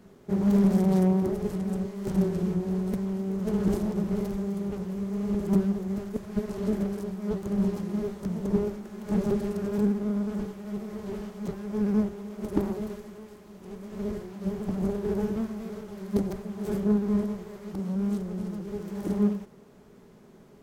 The sound of a swarm of wild bees in the Altay forest. Zoom 2 in the center of the swarm. Bees fly around and sting windshield.
Altay, animals